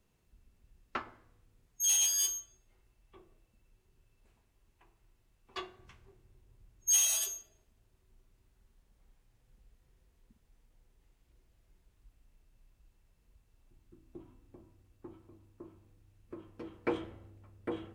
metal bender creaks clacks bending creaks squeaks bright
bending, clacks, squeaks